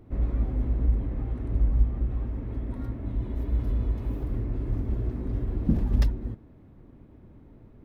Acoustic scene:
car